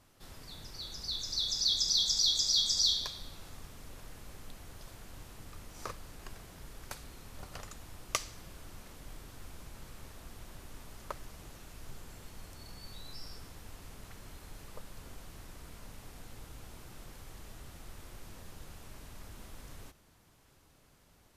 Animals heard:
Black-throated Green Warbler, Ovenbird